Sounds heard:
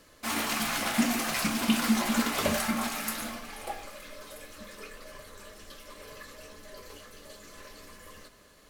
toilet flush, domestic sounds and home sounds